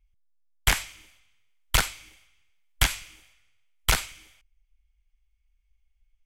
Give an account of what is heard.
Multi layered recording of clapping and clicking. with a touch of reverb on the clicks.